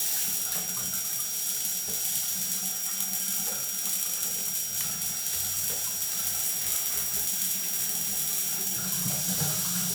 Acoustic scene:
restroom